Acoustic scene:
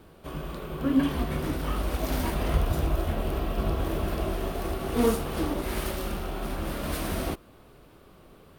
elevator